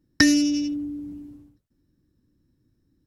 SanzAnais 62 D3 bzz
a sanza (or kalimba) multisampled with tiny metallic pieces that produce buzzs